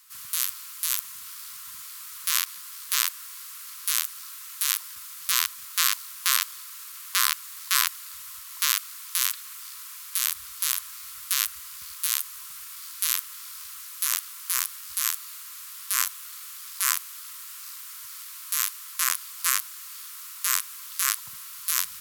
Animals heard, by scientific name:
Poecilimon veluchianus